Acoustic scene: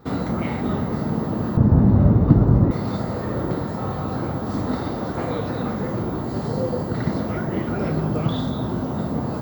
park